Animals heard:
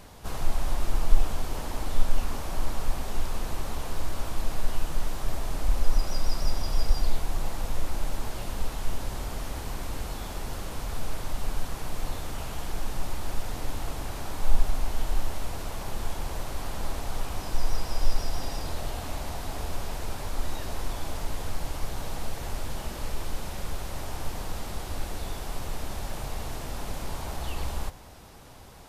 Blue Jay, Blue-headed Vireo, Yellow-rumped Warbler